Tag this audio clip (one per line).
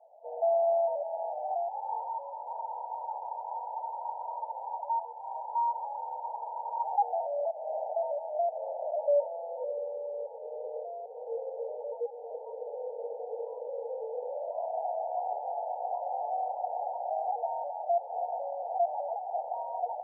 beeps
cw
data
electric
fake
ham
noise
radio
random
sdr
signal